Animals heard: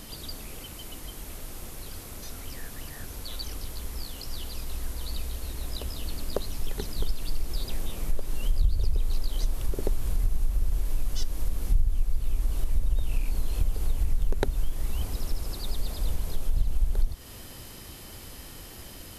Eurasian Skylark, Hawaii Amakihi